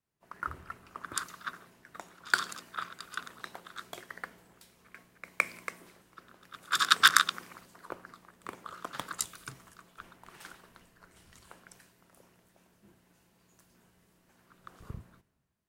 Cats eating dry food in the kitchen.
cats, chewing, crunching, eating